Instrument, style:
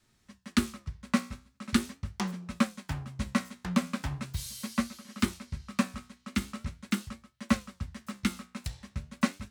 drum kit, neworleans